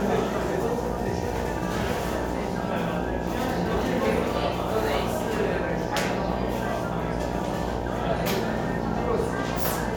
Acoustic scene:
crowded indoor